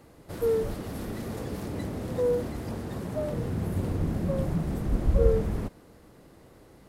Fire-bellied toads in a windy spring day
A windy day in April. Fire-bellied toads (Bombina bombina) and common spadefoot toads (Pelobates fuscus) mate calling sounds around.
fire-bellied, frog, toad, windy